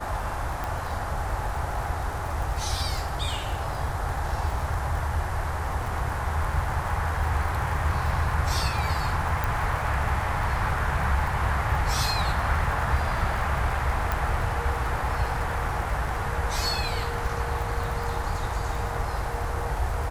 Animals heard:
Gray Catbird, Yellow-bellied Sapsucker